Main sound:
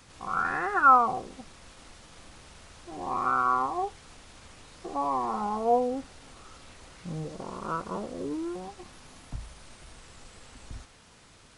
cat meow